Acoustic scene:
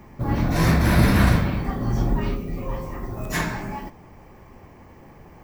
elevator